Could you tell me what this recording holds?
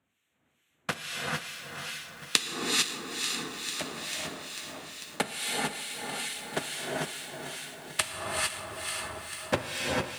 Foley Fight Moves Struggling
Foley, Fight Moves, Nylon Shorts, Sequence.